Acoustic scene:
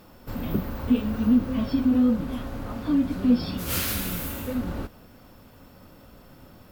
bus